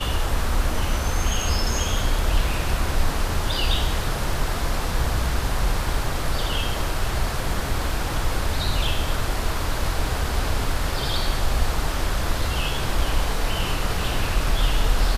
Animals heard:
Black-throated Green Warbler, Red-eyed Vireo, Scarlet Tanager